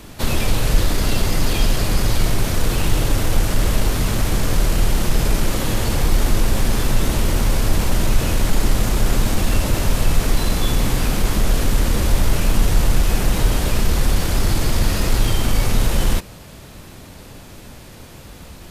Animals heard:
Hermit Thrush, Ovenbird, Red-eyed Vireo